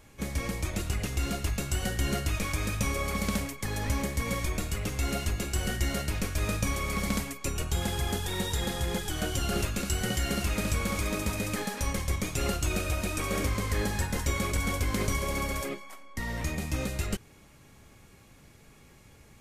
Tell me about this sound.
ADHD Wilhelmus 2x 0
i made a persiflage from our national folks song.